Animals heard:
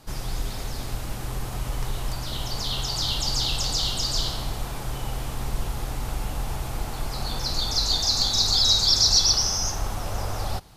Black-throated Blue Warbler, Chestnut-sided Warbler, Mourning Warbler, Ovenbird